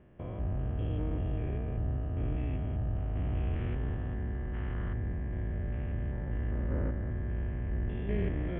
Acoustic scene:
crowded indoor